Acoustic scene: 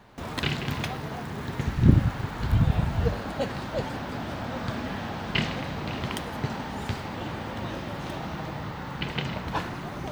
residential area